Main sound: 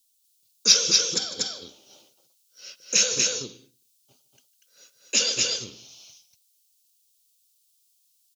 cough